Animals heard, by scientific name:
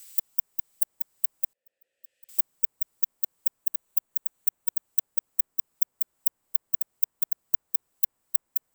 Barbitistes fischeri